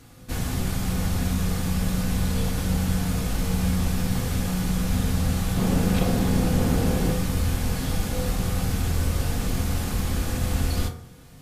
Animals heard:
Yellow-bellied Flycatcher